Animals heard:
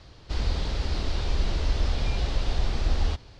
Hermit Thrush